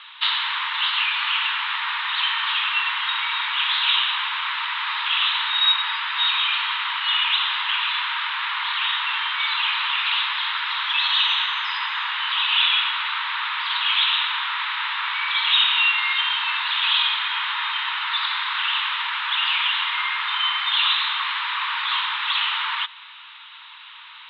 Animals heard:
Black-throated Green Warbler, Hermit Thrush, Ovenbird, Red-eyed Vireo